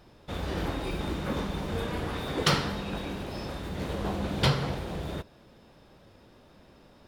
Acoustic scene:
subway station